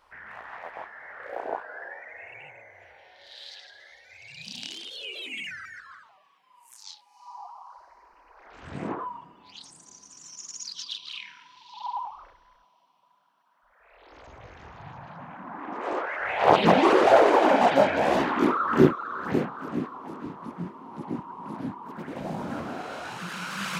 ESERBEZE Granular scape 43
16.This sample is part of the "ESERBEZE Granular scape pack 3" sample pack. 4 minutes of weird granular space ambiance. Close encountering with aliens.
effect, space